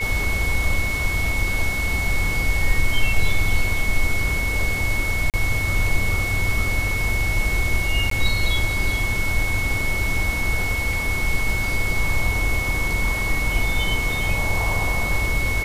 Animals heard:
Hermit Thrush